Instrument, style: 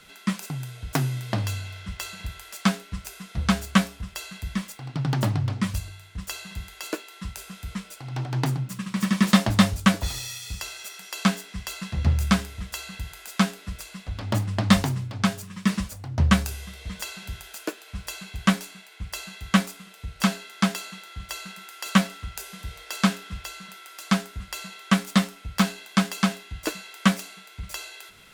drum kit, latin